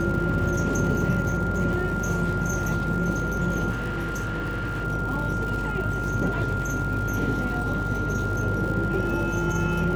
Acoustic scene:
bus